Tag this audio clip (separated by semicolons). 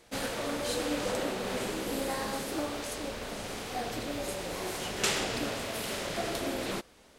ambiance; exhibition; field-recording; museum; spanish; voice